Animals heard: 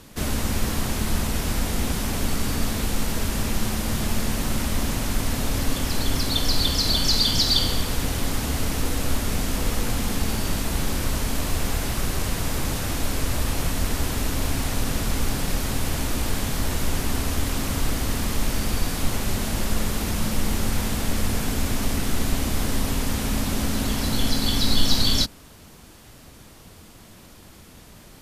Black-throated Green Warbler, Ovenbird